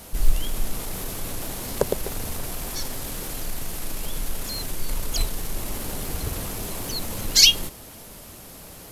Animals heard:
Hawaii Amakihi, House Finch, Warbling White-eye